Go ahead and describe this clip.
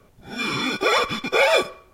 Washing a pyrex baking dish in soapy water, emphasizing the resonant qualities of fingers against wet glass. Recorded with a Zoom H2 in my kitchen. The recordings in this sound pack with X in the title were edited and processed to enhance their abstract qualities.